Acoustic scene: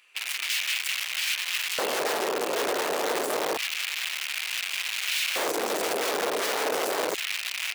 subway